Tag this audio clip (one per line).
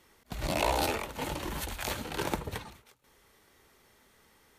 card
carton
box
cardboard
fast
rub
drum
board
break
pack
foley
package
card-board
natural
slow
eat
handle